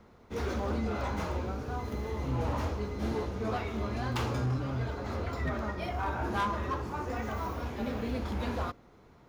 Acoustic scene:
restaurant